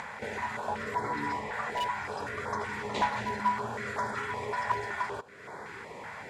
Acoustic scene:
restroom